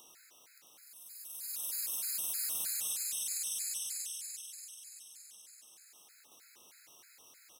angry snake hiss pass long 2<CsG>
granular passby. Created using Alchemy synth